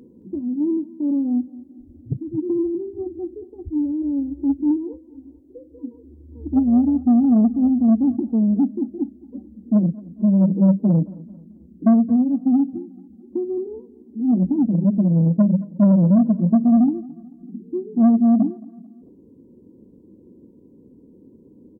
A muffled tv sound effect made for a show. I used Milton's sound Tapes volume 4,Milton memory and then ran it through Audacity.